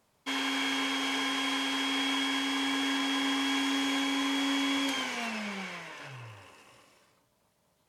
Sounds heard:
domestic sounds and home sounds